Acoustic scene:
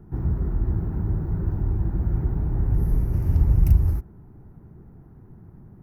car